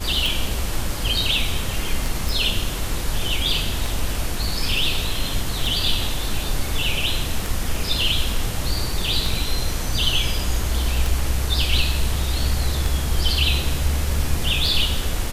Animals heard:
Black-throated Green Warbler, Eastern Wood pewee, Red-eyed Vireo